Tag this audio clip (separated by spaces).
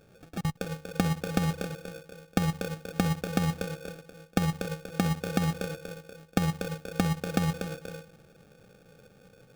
synthesized fx-pedal dub-techno zoom-pedal dub-step dubstep synthesizer stomp-box glitch-hop dark-techno techno electronic-music effect-pedal analog-fx ambient drumcode